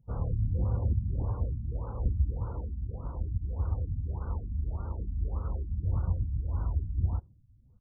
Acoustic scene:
street